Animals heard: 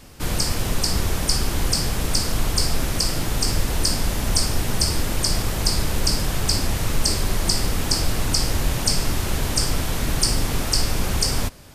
Eastern Chipmunk